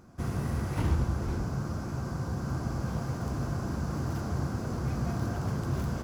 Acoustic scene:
subway